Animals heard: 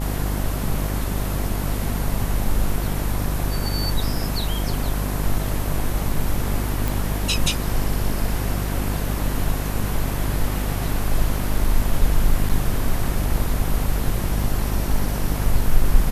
Dark-eyed Junco, White-crowned Sparrow